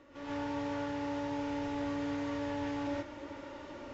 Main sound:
fan